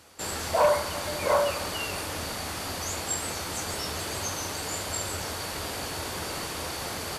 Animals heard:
Chestnut-capped Brushfinch, Yellow-backed Oriole